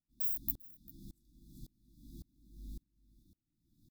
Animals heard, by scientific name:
Isophya modestior